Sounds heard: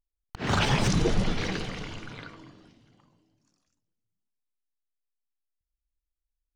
gurgling, water